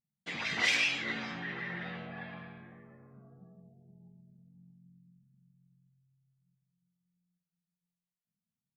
BS Wobble 13
metallic effects using a bench vise fixed sawblade and some tools to hit, bend, manipulate.